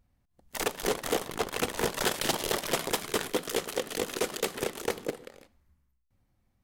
mySound TBB Atila
Sounds from objects that are beloved to the participant pupils at the Toverberg school, Ghent
The source of the sounds has to be guessed, enjoy.
cityrings, toverberg, belgium